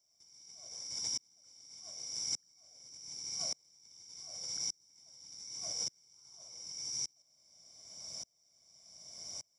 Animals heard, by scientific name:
Boana albopunctata, Physalaemus cuvieri